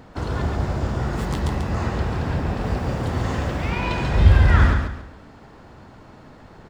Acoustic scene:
residential area